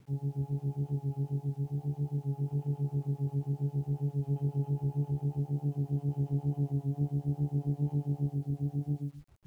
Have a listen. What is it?
GdlV Voice 2: D♭3
Unprocessed male voice, recorded with a Yeti Blue
human, male